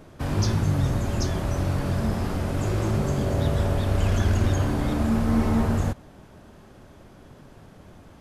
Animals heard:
Yellow Warbler